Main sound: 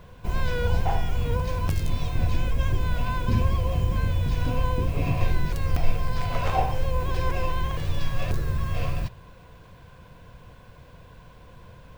mosquito